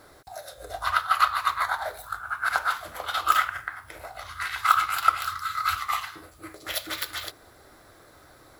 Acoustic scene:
restroom